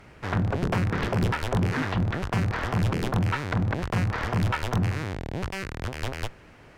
InTro HoUSe ACIDRIYTHM
breakbeat, acid, drumloops, hardcore, rythms, sliced, processed, electro, glitch, experimental, idm, drums, electronica, extreme